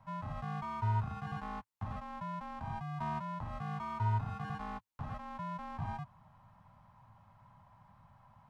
Tough fight
The feeling I got from this - when I was making it but also after - is like...
When you try to get through the end of the day at work - or fighting your way through a dungeon with hordes of Goblins and your arms starting to hurt from swinging the sword.
It's raw. It's tough.
Credits are much appreciated!
I would love to see!
raw, Drum, Electronic, 16-bit, Chiptune, loop, Beats